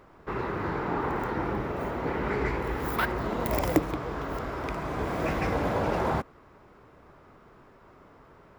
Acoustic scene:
residential area